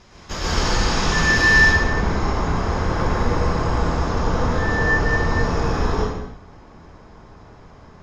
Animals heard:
Amazonian Motmot, Hauxwell's Thrush, Rufous-capped Antthrush